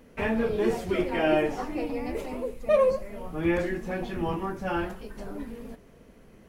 It is about people laughing and talking